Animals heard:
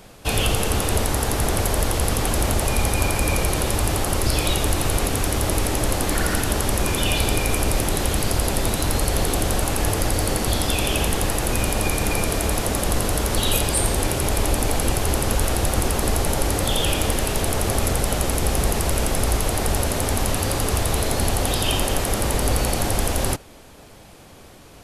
Red-bellied Woodpecker, Red-eyed Vireo, Tufted Titmouse, unidentified bird